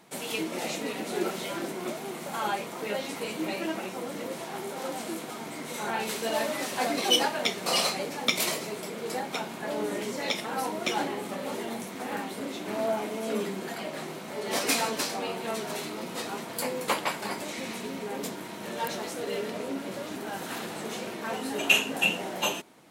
cafe 20150326 edit
Recorded in a café in North Ayrshire Scotland, using an iPhone6 and the Recorder pro app. Used the microphone on the iPhone6.
caf, chat, crockery, cutlery, dishes, eating, people, phone, restaurant, staff, talking